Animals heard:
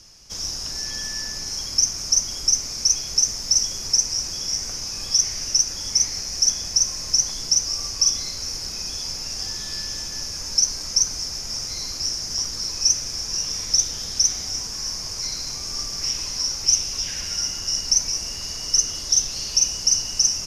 Dusky-capped Greenlet, Dusky-throated Antshrike, Gray Antbird, Hauxwell's Thrush, Screaming Piha, Thrush-like Wren